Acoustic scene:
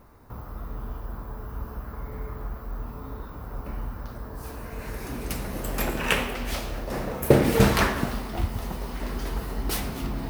elevator